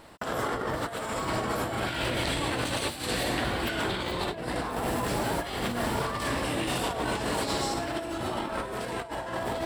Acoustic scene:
crowded indoor